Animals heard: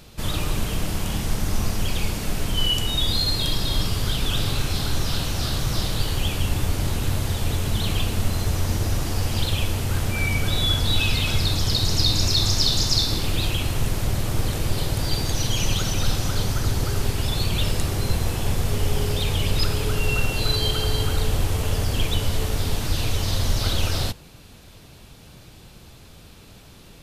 American Crow, Common Raven, Hermit Thrush, Ovenbird, Red-eyed Vireo